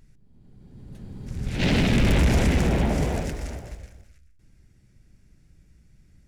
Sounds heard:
fire